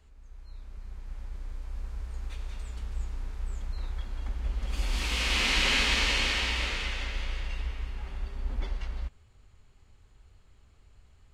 680e AB wide KRAKOW truck collecting glass garbage on Monday morning 20-08-31 078
Garbage truck smashing glass from distance in a concrete neighborhood
glass, smash, garbage